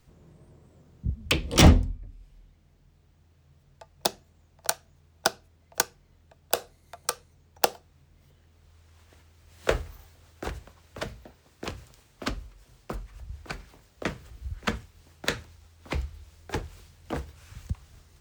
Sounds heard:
door open close, footsteps, light switch